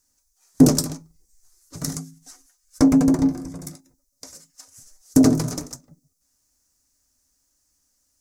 jug impacts
Dropping an empty plastic jug on concrete floor.
bottle, bounce, jug, bang, plastic, concrete, drop